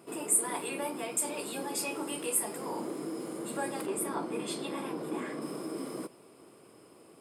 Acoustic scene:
subway